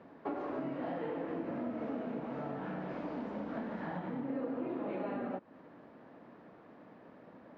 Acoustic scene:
crowded indoor